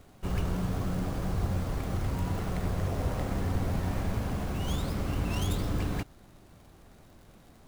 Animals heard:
Northern Cardinal